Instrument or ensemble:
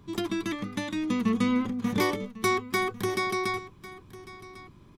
acoustic guitar